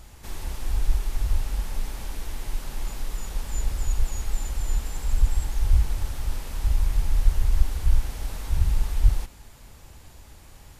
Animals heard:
Golden-crowned Kinglet